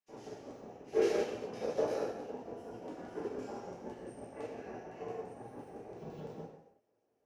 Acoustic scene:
cafe